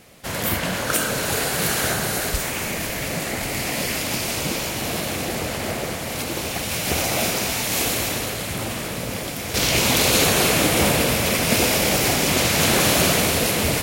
The sea recorded in Thailand, around Rayong at night. Peaceful waves lapping against the shore, mild wind every so often.